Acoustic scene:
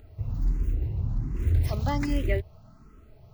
car